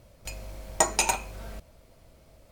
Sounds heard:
cutlery and silverware, domestic sounds and home sounds